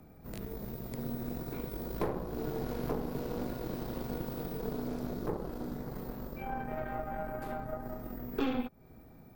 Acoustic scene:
elevator